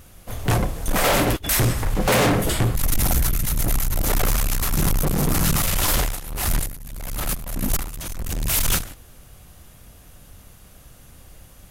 Soundscape LGFR Mayola Galeno
French students from
Grimault, France, Bretagne, L, Rennes